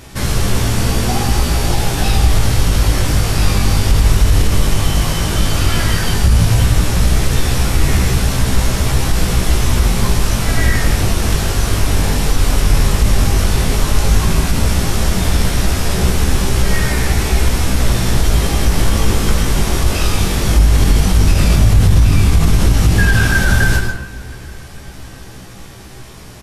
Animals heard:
Brown Jay, Long-tailed Manakin